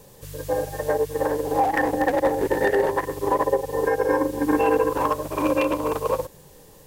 Aesthetic ambient (VHS quality)
cassette, lofi, aesthetic, vhs